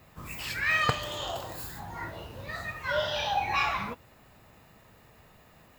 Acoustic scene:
park